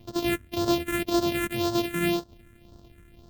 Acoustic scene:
car